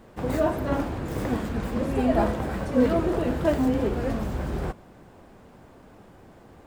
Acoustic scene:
subway station